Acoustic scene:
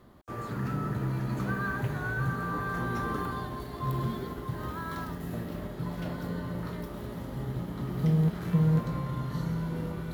cafe